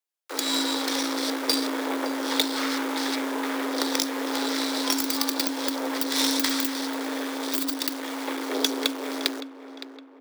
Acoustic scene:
restaurant